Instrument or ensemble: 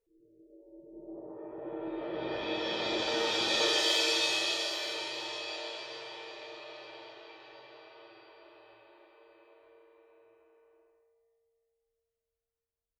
suspended cymbal